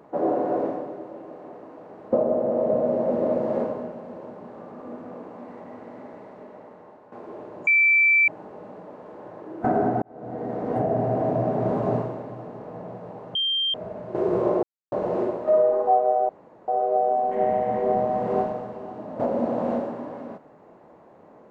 Spooky Ambient
A one minute sample that can be used as an ambient backround sound. A lot of hits, noise and a some other sounds.
I made this sample in Fl Studio 12.
Was recorded with "HD webcam C310".